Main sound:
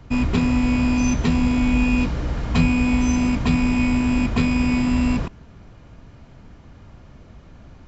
slide rail